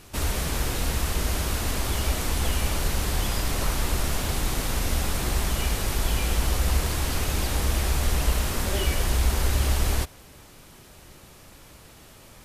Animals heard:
American Robin